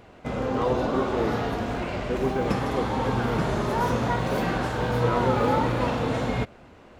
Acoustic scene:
crowded indoor